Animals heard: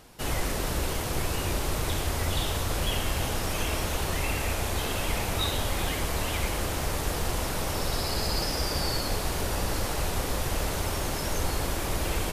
American Robin, Hermit Warbler, Orange-crowned Warbler, Red-breasted Nuthatch